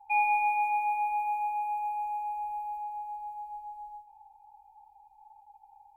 Small vietnamese sound bowl. Lots of beating waves and gritty sound in the tail.